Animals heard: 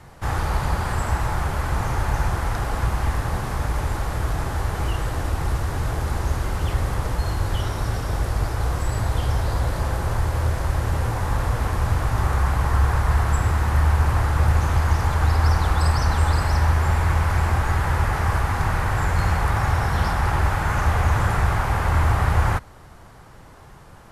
Common Yellowthroat, unidentified bird